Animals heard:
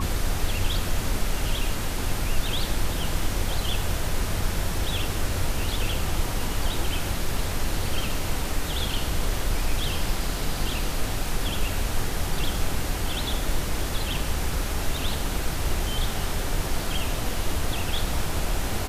Red-eyed Vireo